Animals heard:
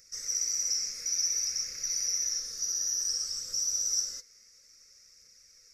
Black-faced Antthrush, Long-billed Woodcreeper, Plumbeous Antbird